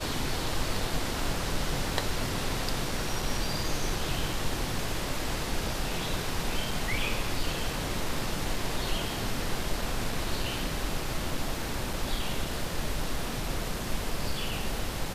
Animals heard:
Black-throated Green Warbler, Red-eyed Vireo, Rose-breasted Grosbeak